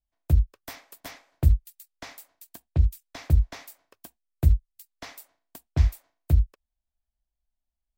Contact Drum Loop
a drum loop I made for my new song. 80-bpm.
lo-fi, drum, drum-loop, hip-hop, drums, percussion-loop, beat, percussion